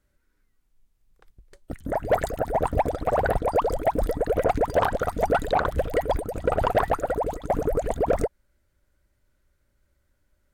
14-1 Bubbles close
Bubbles in water
CZ, Czech, Panska, bubbles, glass, water